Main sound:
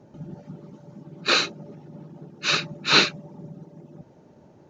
sniff